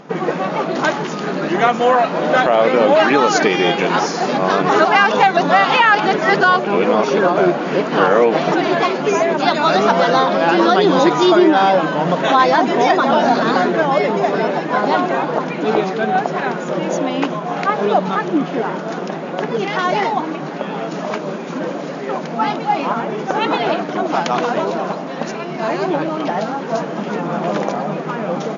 Chinese Crowd
st, traffic, bloor, sidewalk, toronto